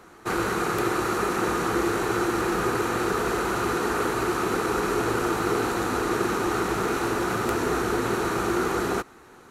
sound of an electric kettle boiling water. including the clicks of switching on and it automatically switching off.
recorded with a Roland R-05